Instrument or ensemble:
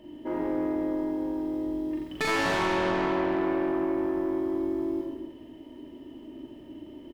electric guitar